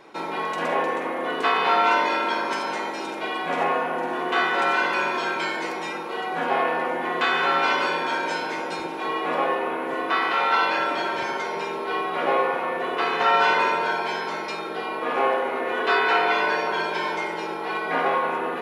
FX - campanada gorda